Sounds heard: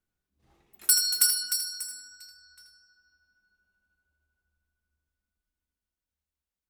doorbell, door, domestic sounds and home sounds, alarm